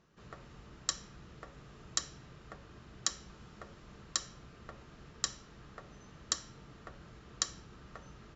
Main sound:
valve